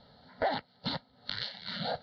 pulling jacket zipper